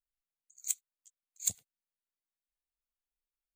Encendedor (Click)
mechero, lighter, encendedor